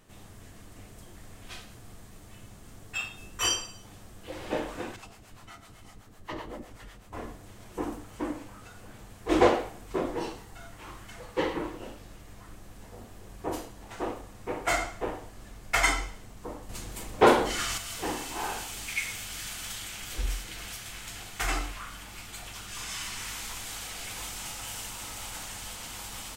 Kitchen noises microwave
6 minutes 20 secs of Lunch time Kitchen noises with cooking eggs, microwave open close and use, gas hiss, mugs clings, light washing up noises open drawers reset pans, cups and mugs
clings, cooking, eggs, gas, hiss, Kitchen, microwave, mugs, up, washing